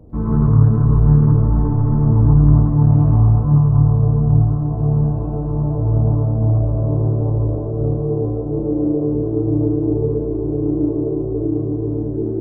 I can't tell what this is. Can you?
A drone I did in MetaSynth, has some nice filter sweeps.